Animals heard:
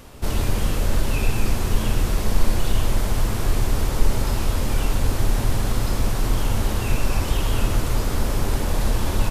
American Robin, Black-throated Green Warbler, Red-eyed Vireo